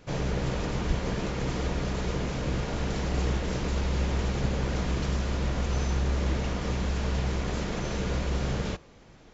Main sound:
fan